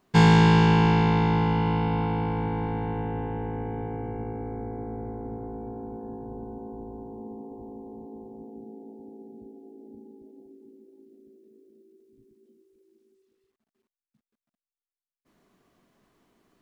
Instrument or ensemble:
harpsichord